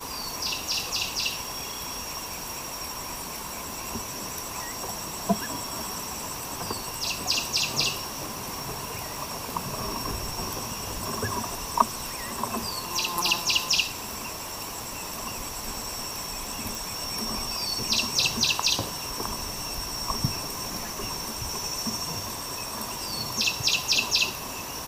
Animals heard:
Chestnut-throated Apalis, Cinnamon Bracken-Warbler